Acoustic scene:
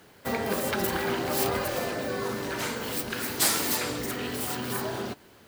crowded indoor